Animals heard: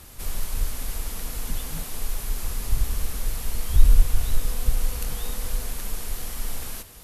Hawaii Amakihi